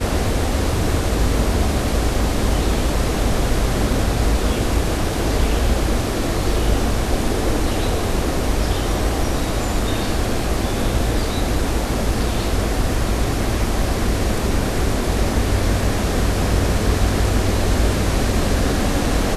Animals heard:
Song Sparrow